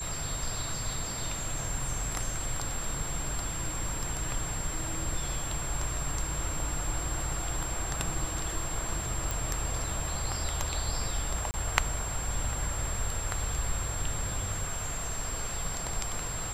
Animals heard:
Blackburnian Warbler, Blue Jay, Common Yellowthroat, Ovenbird